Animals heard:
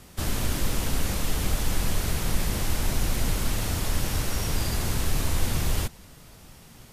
Black-throated Green Warbler